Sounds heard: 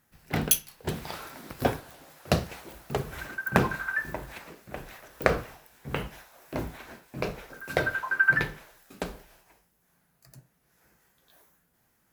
footsteps, phone ringing